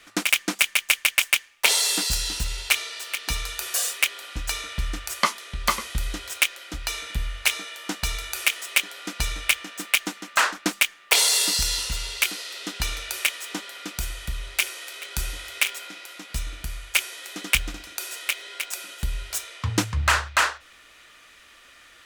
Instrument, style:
drum kit, latin